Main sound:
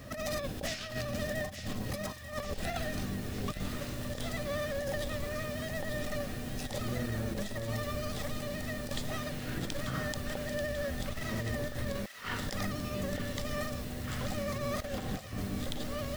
mosquito